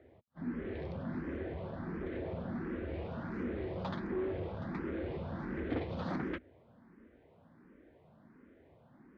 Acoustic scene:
bus